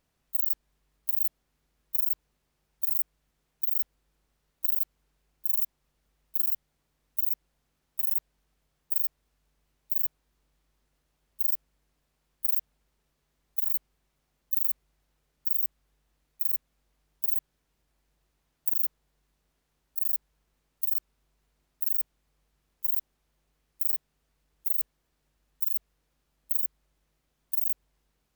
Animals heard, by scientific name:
Rhacocleis poneli